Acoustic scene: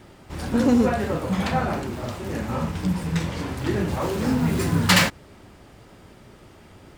restaurant